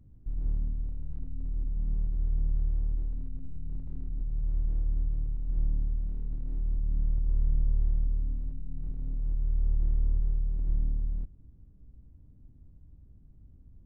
Extreme Dubstep Wobbly Bass
My Bass wobbles. I made them using FL using a bunch of bass samples and overlapping them to wobble. The sound wave was unexpectedly not loud. It was supposed to be extremely loud.
140, Bass, Dubstep, WRUOOBWOOB, Extreme, WOBBLY